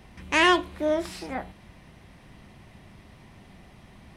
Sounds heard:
speech, human voice